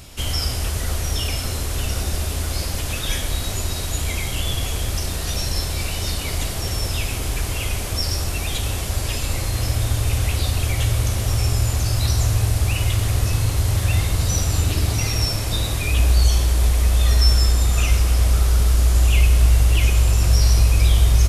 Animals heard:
Gray Catbird, Red-winged Blackbird